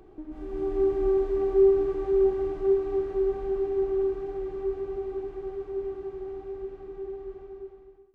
SteamPipe 5 SteamPad G#3
This sample is part of the "SteamPipe Multisample 5 SteamPad" sample
pack. It is a multisample to import into your favourite samples. A
beautiful ambient pad sound, suitable for ambient music. In the sample
pack there are 16 samples evenly spread across 5 octaves (C1 till C6).
The note in the sample name (C, E or G#) does indicate the pitch of the
sound. The sound was created with the SteamPipe V3 ensemble from the
user library of Reaktor. After that normalising and fades were applied within Cubase SX & Wavelab.